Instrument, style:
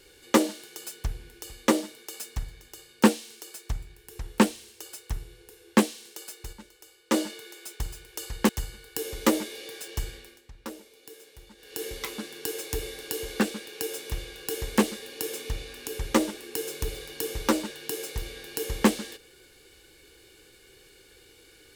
drum kit, rock